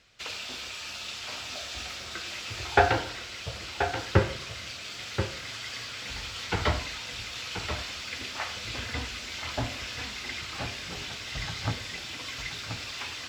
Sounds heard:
cutlery dishes, running water